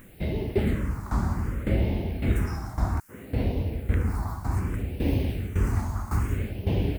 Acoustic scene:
subway station